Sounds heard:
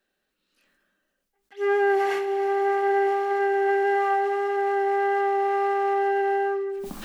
wind instrument and woodwind instrument, musical instrument, music